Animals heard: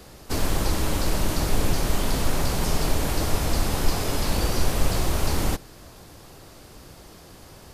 Black-throated Green Warbler, Eastern Chipmunk